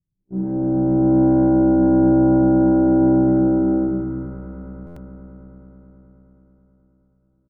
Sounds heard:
bowed string instrument, musical instrument, music